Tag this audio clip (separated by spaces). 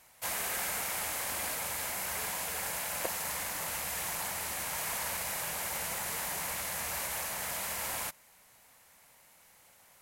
field-recording fountain nature river splashing water